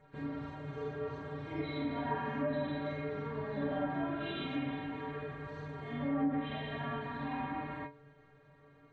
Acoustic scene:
subway station